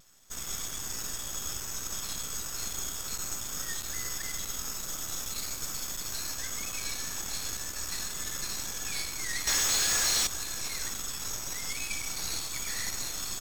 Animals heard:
Black-billed Thrush, Buckley's Forest-Falcon, Long-billed Woodcreeper